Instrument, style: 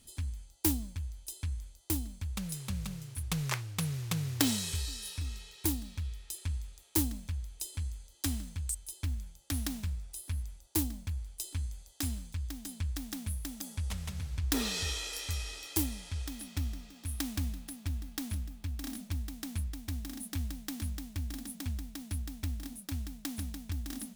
drum kit, latin